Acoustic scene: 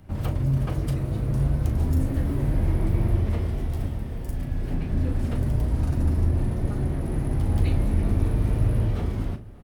bus